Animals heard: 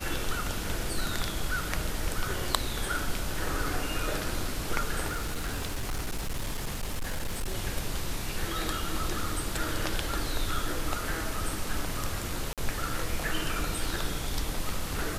American Crow, Red-winged Blackbird